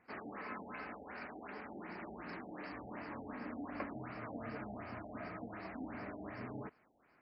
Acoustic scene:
bus